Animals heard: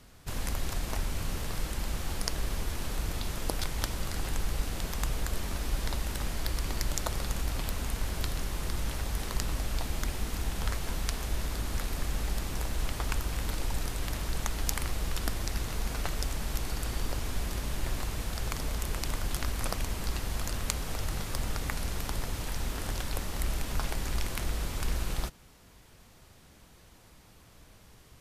Black-throated Green Warbler